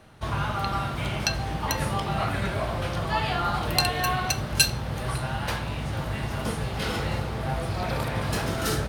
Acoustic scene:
restaurant